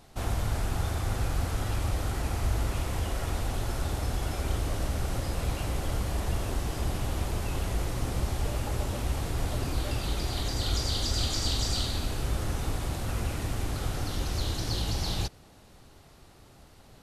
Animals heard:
Ovenbird